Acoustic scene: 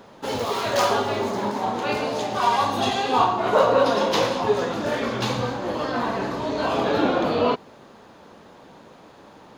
cafe